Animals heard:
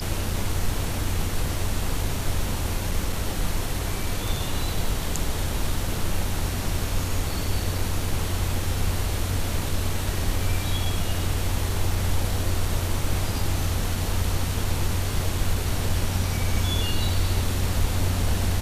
Black-throated Green Warbler, Hermit Thrush